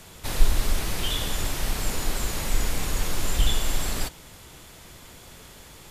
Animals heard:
Western Tanager, Yellow-rumped Warbler